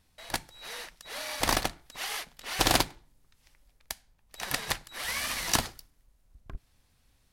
03-2 Drill with screw
Drill with screw
Czech, Panska